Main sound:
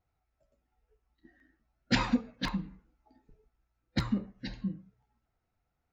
cough